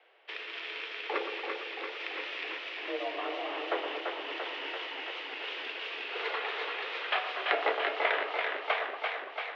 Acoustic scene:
kitchen